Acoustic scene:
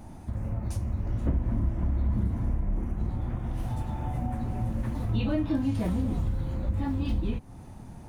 bus